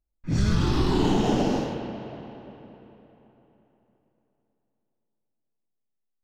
Awake The Beast.
Monster/Beast sound design/foley
Made it using my own voice and transposing it down a couple of octaves, layering it and lastly running it through a compressor, distortion plugin and a huge reverb.
Hope you enjoy it and more to be uploaded soon!
titan, scary, loud, monster, sound-design, foley, kraken, beast